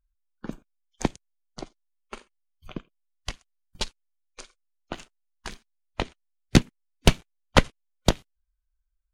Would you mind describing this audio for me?
Stone Steps
The sound of walking on a concrete body. Enjoy!
ground, concrete, stone, walking, feet, steps, footsteps, walk